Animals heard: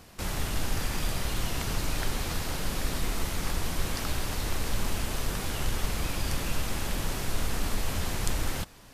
Black-throated Green Warbler